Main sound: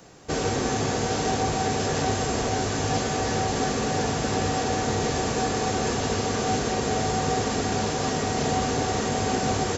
fan